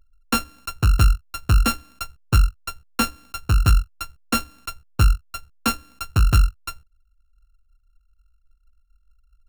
BoomBap Drums 90 BPM
samples, chill, music, sample, 76